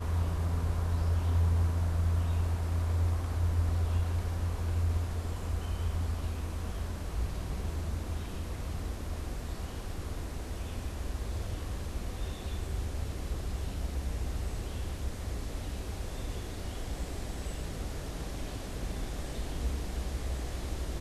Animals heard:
Blue Jay